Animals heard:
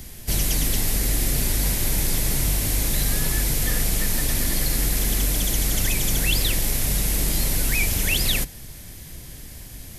Erckel's Francolin, Hawaii Elepaio, Warbling White-eye